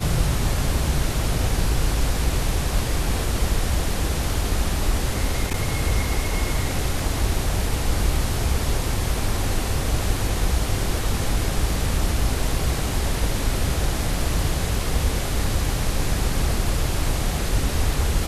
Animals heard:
Pileated Woodpecker